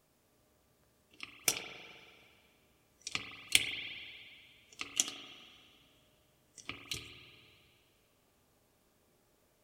Latch Clicks
Opening/closing the metal latch on a small glass jar.
clack, click, container, glass, hit, jar, latch, mechanical, metal, small